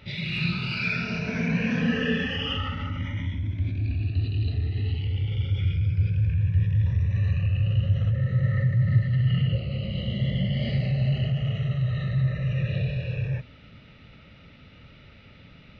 Intended for game creation: sounds of bigger and smaller spaceships and other noises very common in airless space.
How I made them:
Rubbing different things on different surfaces in front of 2 x AKG C1000S, then processing them with the free Kjearhus plugins and some guitaramp simulators.